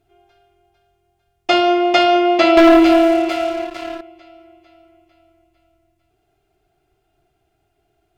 100 12 inch nails piano 01
organic, piano, sound, inch, free, melodic, loop, nails, 12